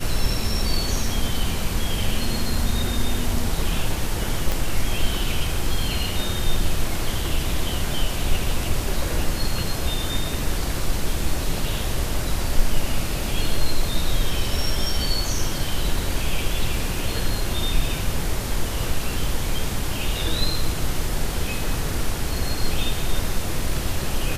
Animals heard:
American Robin, Black-capped Chickadee, Black-throated Green Warbler, Blue Jay, Eastern Wood pewee, Red-eyed Vireo, Winter Wren